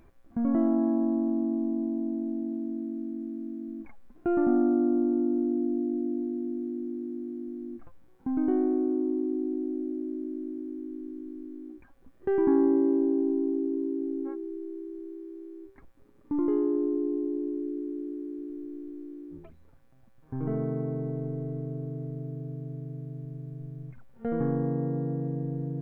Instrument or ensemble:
electric guitar